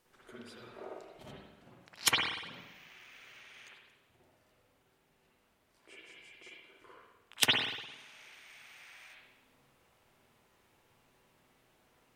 Fumigene maison
A home made smoke recorded on DAT (Tascam DAP-1) with a Sennheiser ME66 by G de Courtivron.